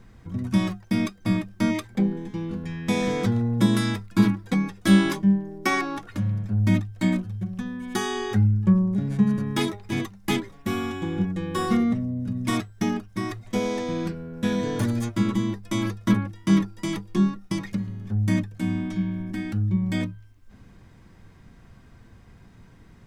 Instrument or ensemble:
acoustic guitar